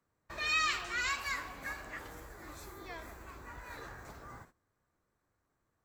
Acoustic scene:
park